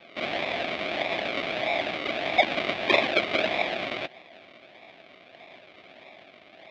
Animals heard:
Canada Warbler, Common Yellowthroat, Winter Wren